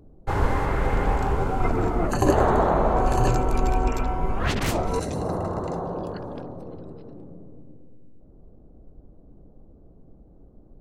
testing ubuntu-studio.
mini, musique, concrete